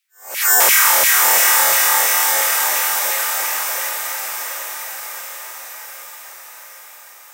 loud and abrasive crashing sound